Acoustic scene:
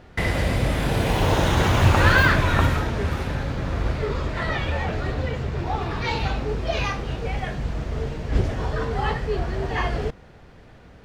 residential area